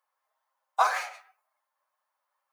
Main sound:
sneeze